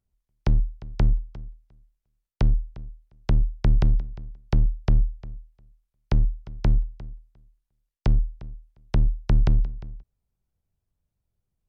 Korg drum M Kick 001
kick drum loop made on a korg drum machine approx 85 bpm
kick, 808-style, loop, beat